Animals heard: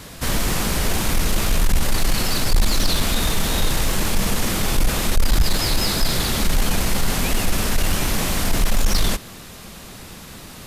American Robin, Mountain Chickadee, Yellow-rumped Warbler